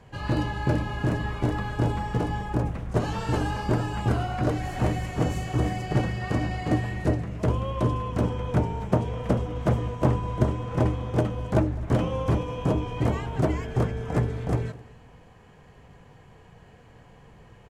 Indigenous Peoples Performance @ Seattle MLK Day March
Central District, Seattle, WA
MLK Day March
2018-01-15
I believe it was a collective of Indigenous Peoples performing this music, though I would love more context/information if you have any to provide.
DPA 4060 Microphones (stereo pair, binaural) -> Sound Devices MixPre 3